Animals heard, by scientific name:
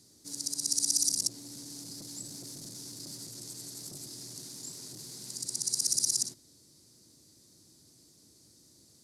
Chrysochraon dispar